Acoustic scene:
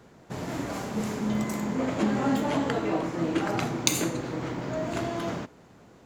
restaurant